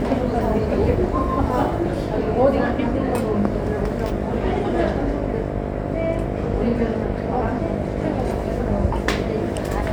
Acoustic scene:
subway station